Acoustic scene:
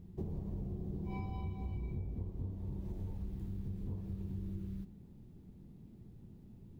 elevator